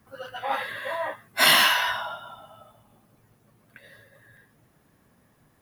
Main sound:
sigh